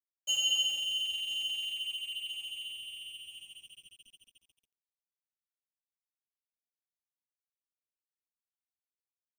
ornamental "manjeera" finger bells. A little over modulating in tone but still sounds pretty.
Ornamental manjeera